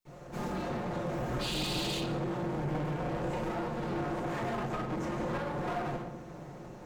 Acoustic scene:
crowded indoor